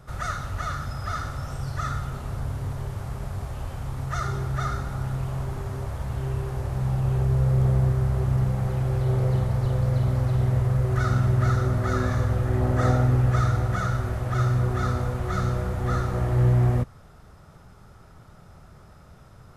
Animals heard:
American Crow, Common Yellowthroat